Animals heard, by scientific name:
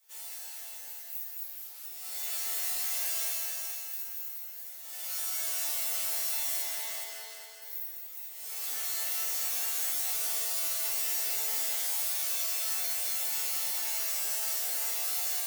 Barbitistes yersini